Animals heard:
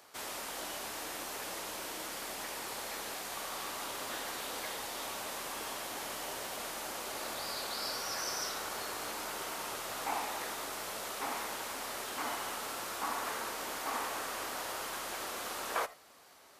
Northern Parula, Ovenbird